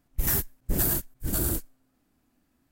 Deodorant spray
Deodorant, effect, spray